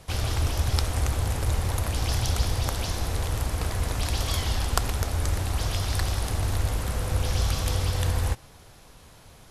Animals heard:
Pileated Woodpecker, Wood Thrush, Yellow-bellied Sapsucker